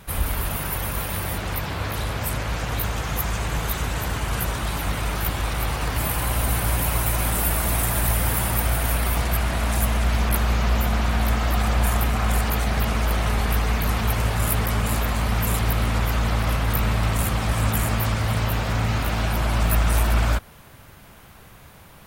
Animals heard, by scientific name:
Gomphocerippus rufus